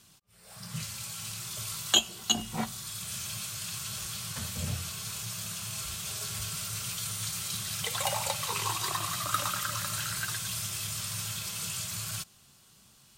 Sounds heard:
cutlery dishes, running water